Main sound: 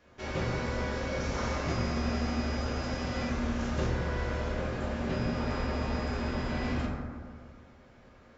slide rail